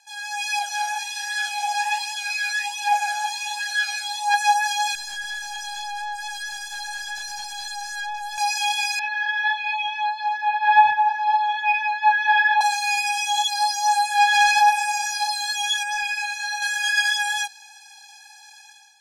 Q Saw LFO-ed filter sweep - G#5
This is a saw wave sound from my Q Rack hardware synth with a low frequency filter modulation imposed on it. Since the frequency of the LFO is quite low, I had to create long samples to get a bit more than one complete cycle of the LFO. The sound is on the key in the name of the file. It is part of the "Q multi 004: saw LFO-ed filter sweep" sample pack.
electronic, filtered, saw, waldorf, synth, multi-sample